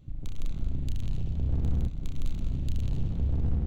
eerie slow stablike rhythmic loop; used it in a horror film i scored a while back; made in Adobe Audition